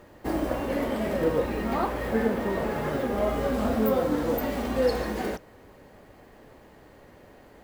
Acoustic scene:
restaurant